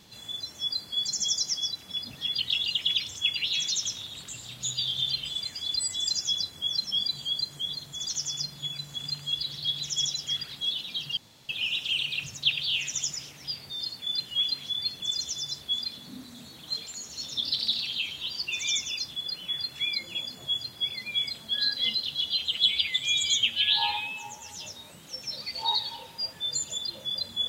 Farmyard Ambience
A stereo field recording of a farmyard at springtime. Rode NT4 > FEL battery pre amp > Zoom H2 line in.
xy, cow